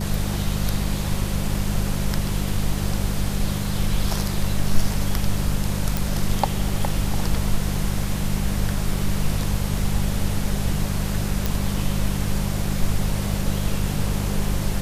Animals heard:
Ovenbird